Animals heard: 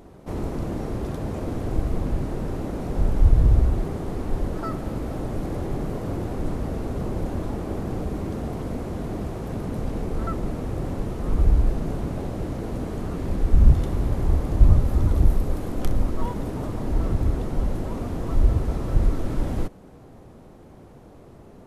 Canada Goose